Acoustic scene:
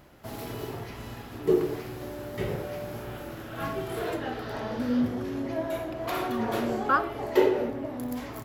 cafe